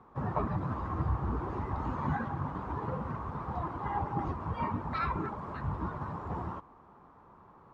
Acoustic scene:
residential area